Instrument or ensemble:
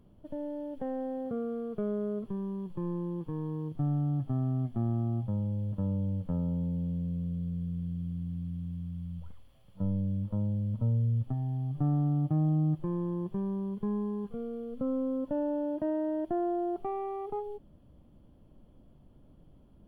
electric guitar